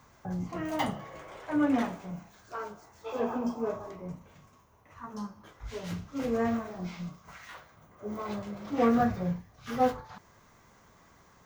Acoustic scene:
elevator